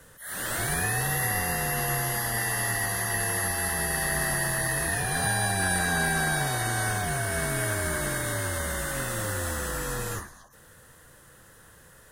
HyperSpeed Charger Malfunction
It looks like the win will go to Danny Zucco, as I blew my HyperSpeed-Charger . ...Next time.
engine, fast, hyper, hyper-charger, hyperspace, hyperspeed, jet, loss, malfunction, off, propulsion, speed, super-charger, then, turbo-charger